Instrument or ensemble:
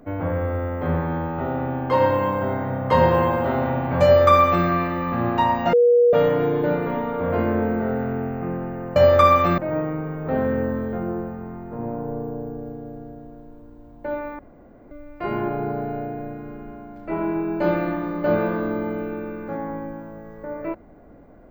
solo piano